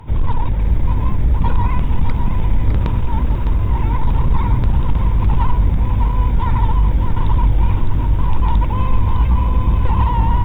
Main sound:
mosquito